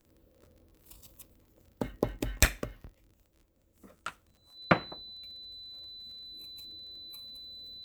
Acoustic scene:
kitchen